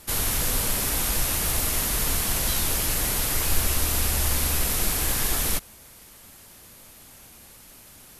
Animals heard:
Hawaii Amakihi